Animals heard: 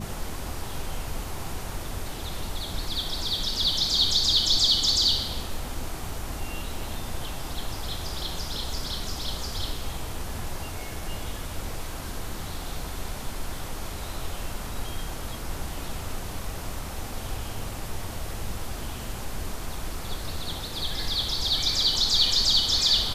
Ovenbird, Red-eyed Vireo